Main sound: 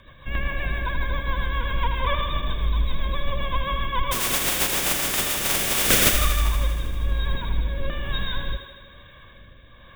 mosquito